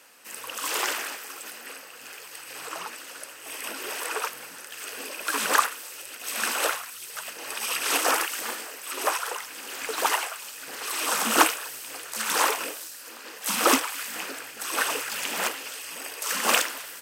seashore egypt - finepebbles
beach, egypt, seashore